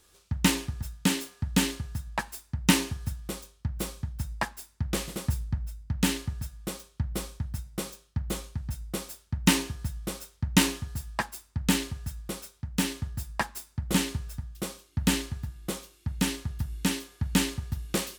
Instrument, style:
drum kit, rock